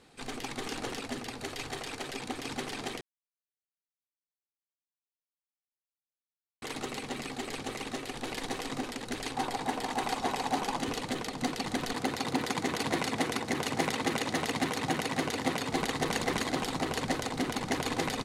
sewing machine field recording
mechanical, machinery, sewing, industrial, machine